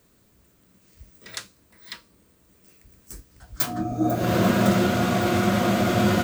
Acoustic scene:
kitchen